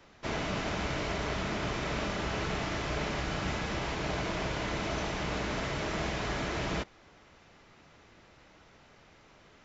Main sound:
fan